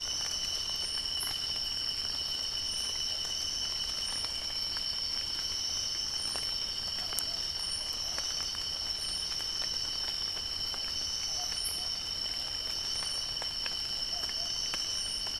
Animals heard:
White-eared Ground-Sparrow